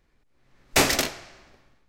Stapling a paper
This sound was recorded at the Campus of Poblenou of the Pompeu Fabra University, in the area of Tallers in the corridor A-B corner . It was recorded between 14:00-14:20 with a Zoom H2 recorder. The sound consist in a noisy impact of a stapler when it is working. The double action of the stapler is clearly differentiate as two different types of impact (different ressonance frequency)
campus-upf, impact, paper, stapler, UPF-CS12